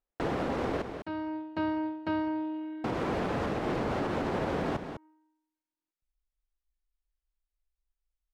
D Sharp Piano